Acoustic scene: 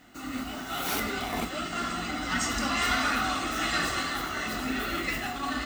cafe